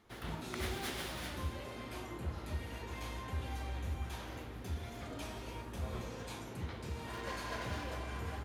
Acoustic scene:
cafe